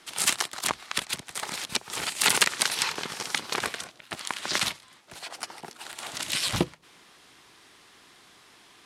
Office File Folder
akten, aktenordner, equipment, fax, file-folder, files, handling, home-office, office, ordner, paper, sort-by, staples, work